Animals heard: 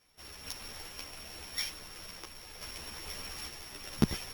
Hawaii Amakihi